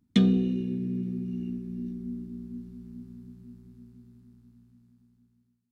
String 5 of an old beat up found in my closet.